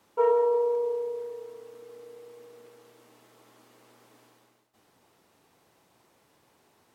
Red Bull Summer
Listen to the sound of these gorgeous cans of energy drinks. every can that is recorded in this samplepack has still not been opened.
pure, drink, energy, dong, dose, clang, metallic, can, gorgeous, ting, ding